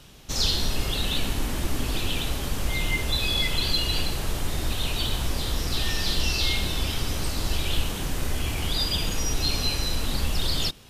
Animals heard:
Hermit Thrush, Mourning Warbler, Ovenbird, Red-eyed Vireo